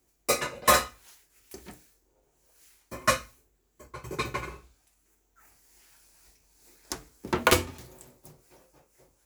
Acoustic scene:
kitchen